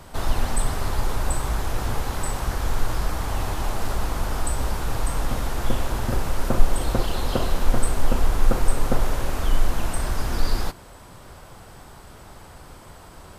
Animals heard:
Eastern Wood pewee, Mourning Warbler